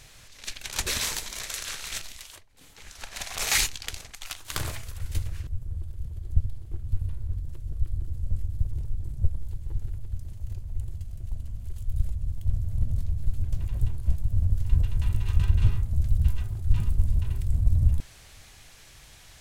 I crumpled up some newspaper, applied a lighter's flame, threw it into an old 1940s wood burning stove and got a roaring fire going. The intensity of the fire rumbles the glass on the front of the stove.